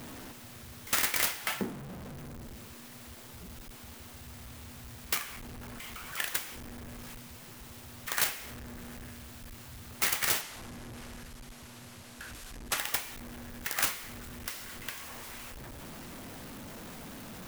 winchester 30-30 lever action EJECT
winchester lever action 30-30
eject rounds on floor